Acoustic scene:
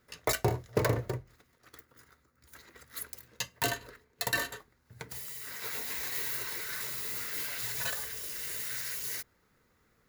kitchen